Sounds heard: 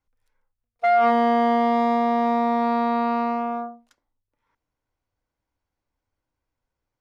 wind instrument and woodwind instrument, musical instrument, music